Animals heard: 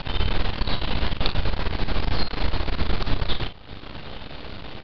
Blue-headed Vireo, Hermit Thrush